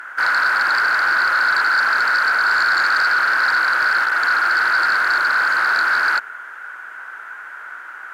Ladehammeren Keynote
Stereo recording from Ladehammeren, Trondheim, Feb-13, abot 16.00. Two lav. microphones strapped to a tree with elastic bands, zoom h4n, with a mic gain of 60. The recording was made on a hill overlooking Trondheim, everything on a distance, nothing really standing out, except from passing birds.
Trondheim, Keynote, Traffic, Birds, Rush